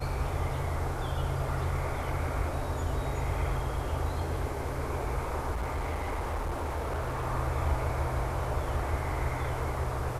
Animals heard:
Northern Cardinal, Song Sparrow, unidentified bird